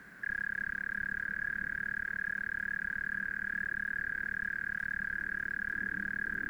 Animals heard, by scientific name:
Gryllotalpa gryllotalpa